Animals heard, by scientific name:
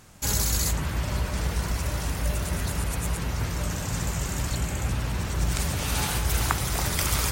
Chorthippus biguttulus